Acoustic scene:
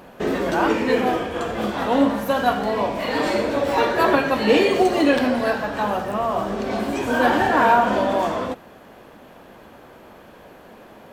restaurant